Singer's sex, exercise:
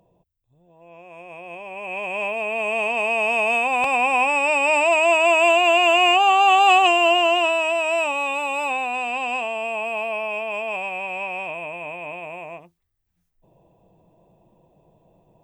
male, scales